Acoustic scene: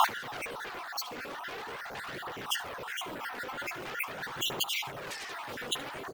residential area